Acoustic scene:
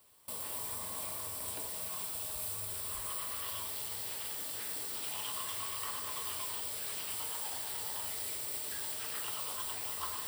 restroom